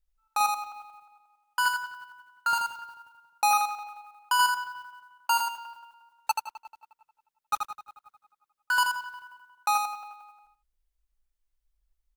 Techno melody
melody, techno